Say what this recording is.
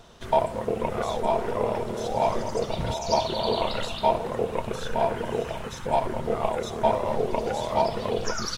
Vocal Experiment & Bird Sounds #1
Two rather strange tracks featuring looped and modified vocals (mine) and bird sounds. All sounds recorded and processed by myself.
sounds, creepy, strange, experimental, drone, abstract, bird, ambient, effect, vocal, weird